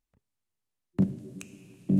Vinyl Loop 4
sounds of an ending vinyl record
lofi, gramophone, surface, retro, 78, analog, album, noise, record, vinyl, vintage, LP, surface-noise, dust, scratch, hiss, scratched